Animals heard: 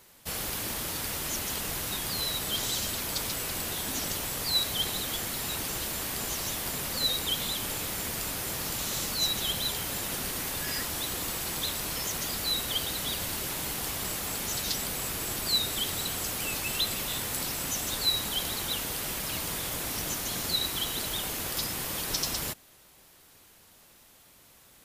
Red-backed Scrub-Robin